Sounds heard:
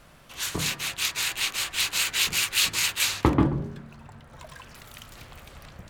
tools